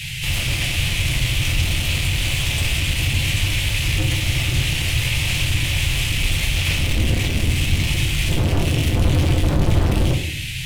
rain distant thunder porch interior 2
light-rain, interior, rain, porch, trickle, distant-thunder, storm